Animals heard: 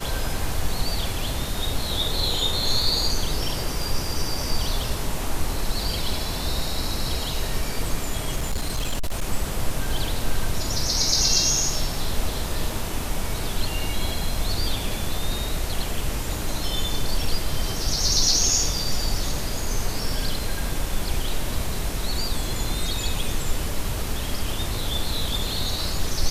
Black-throated Blue Warbler, Blackburnian Warbler, Blue Jay, Brown Creeper, Eastern Wood pewee, Ovenbird, Red-eyed Vireo, Wood Thrush, Yellow-rumped Warbler